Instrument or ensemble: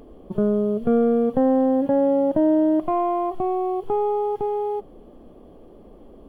electric guitar